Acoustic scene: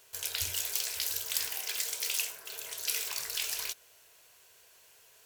restroom